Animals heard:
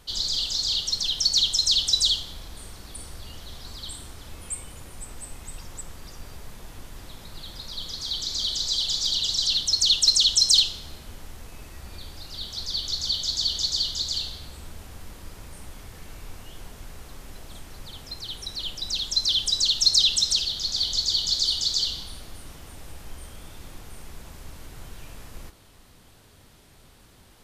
Black-throated Green Warbler, Eastern Wood pewee, Hermit Thrush, Ovenbird, Unknown Mammal